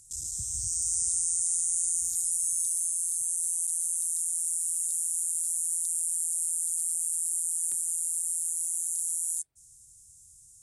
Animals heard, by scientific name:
Diceroprocta eugraphica